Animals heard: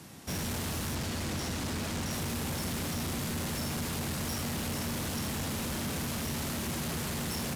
Red Squirrel